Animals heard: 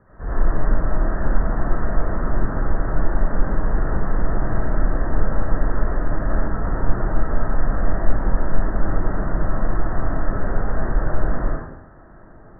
Eastern Wood pewee, Ovenbird, Red-eyed Vireo, Scarlet Tanager, Winter Wren